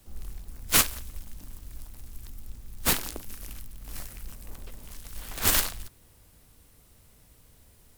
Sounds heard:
crumpling and crinkling